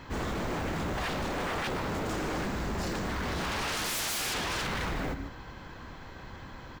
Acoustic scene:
park